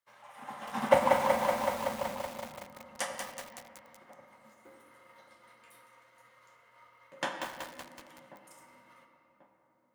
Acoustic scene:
restroom